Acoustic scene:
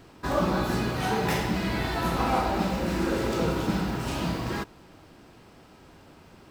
cafe